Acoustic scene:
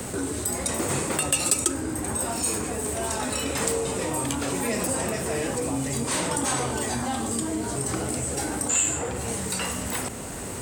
restaurant